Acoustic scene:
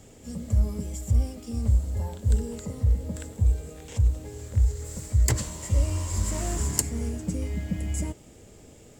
car